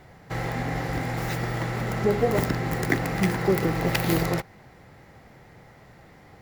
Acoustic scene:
cafe